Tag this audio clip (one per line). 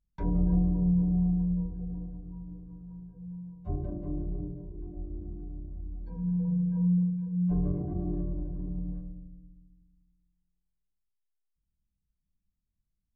model
frequency
resonant
physical
string